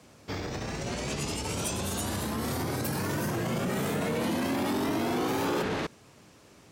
Spaceship whoosh 2
"Charging" type of sound. Could be used for spaceship taking off/entering hyperspace or some sci-fi machinery powering up. Made with Pure Data and Ableton.
charge, noisy, energy, takeoff, sound, generator, canon, plasma, spaceship, engine, charging, futuristic, sci-fi, design, laser, build-up, whoosh, weapon